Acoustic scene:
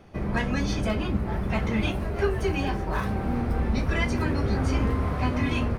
bus